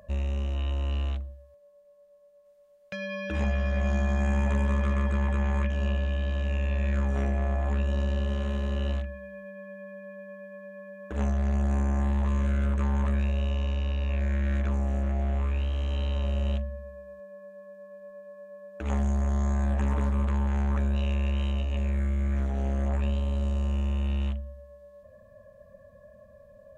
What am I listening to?
This is a short recording of my Didgeridu (C tune) and a tibetan sound bowl. The mood is medidative and calm. I uploaded the recording without any further processing, giving you the freedom to manipulate the soundfile in any manner you want.